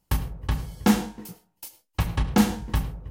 Simple 80bpm drum loop with room reverb.